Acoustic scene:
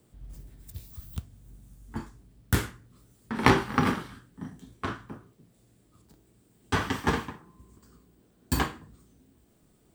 kitchen